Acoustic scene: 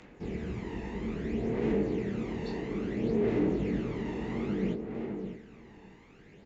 subway